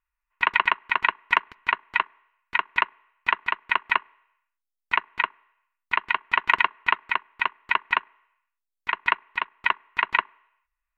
Virtual Keyboard Types
Sound of virtual typing
digital, keyboard, taps, typing, virtual